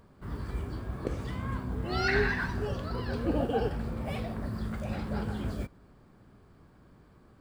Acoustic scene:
park